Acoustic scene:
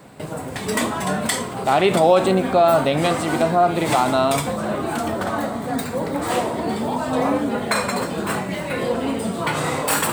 restaurant